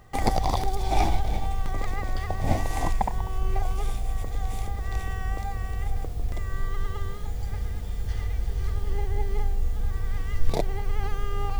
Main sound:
mosquito